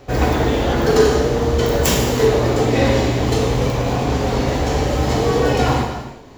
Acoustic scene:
crowded indoor